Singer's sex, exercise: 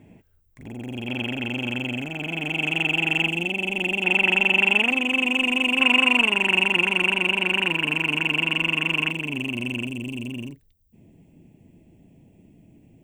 male, arpeggios